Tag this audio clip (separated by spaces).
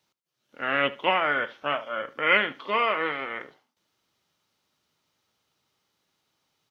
male voice